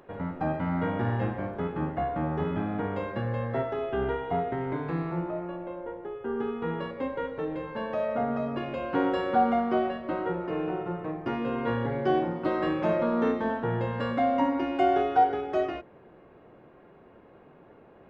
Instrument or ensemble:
solo piano